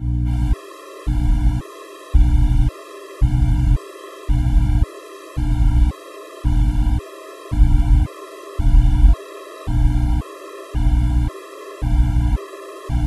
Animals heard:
Western Tanager